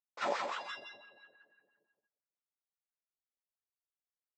WEAPSwrd Sword Synth Shing WZK Synth
Sword Shing sound made by synth, can be used as magic spell as well.